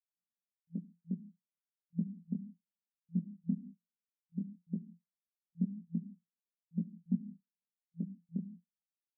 Simple heart beat sound I made for anyone to be able to use in any project 100% free.